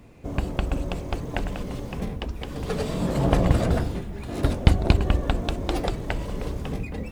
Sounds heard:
sliding door, door, domestic sounds and home sounds